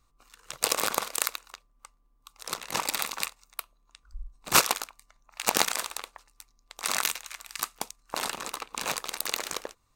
Crisps Pickup
Just me picking up a packet of crisps
items, food, equip